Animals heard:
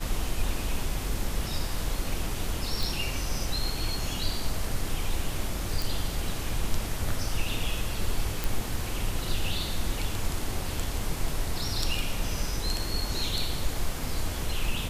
Black-throated Green Warbler, Red-eyed Vireo